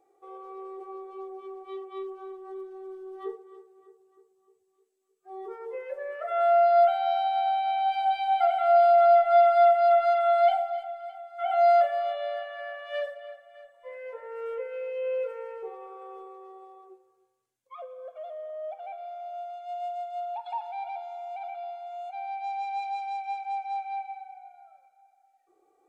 Includes tracks (in order):
ambient, american, cedar, flute, instrumental, meditation, melody, native, nature, peace, sad, soothing, wind